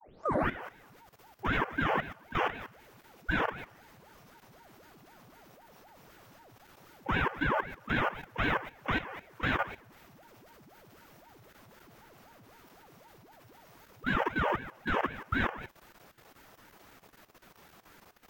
dog barking1
bark, barking, dog, dogs, pet